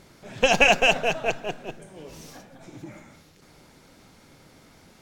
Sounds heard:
laughter, human voice